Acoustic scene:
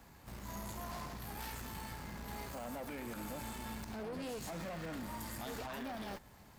restaurant